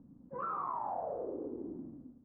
Spaceship laser 01
This sound is created from different recording recorded by Sony IC recorder and apply Delay in Audacity:
Delay type: Bouncing ball
Delay level per echo: -1 dB
Delay time: 0,050
Pitch change effect: pitch/tempo
Pitch change per echo: -1,0%
Number of echoes: 30
Games, laser, Space, Spaceship